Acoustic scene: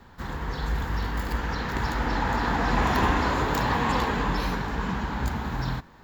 street